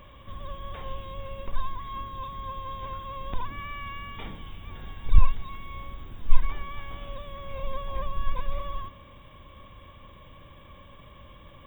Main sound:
mosquito